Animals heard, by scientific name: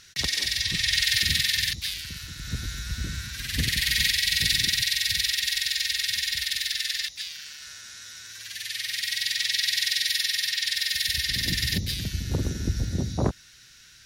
Psaltoda harrisii